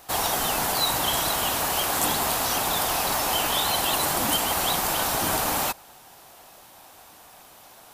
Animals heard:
Red-backed Scrub-Robin